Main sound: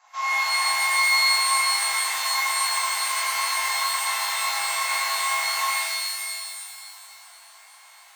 pump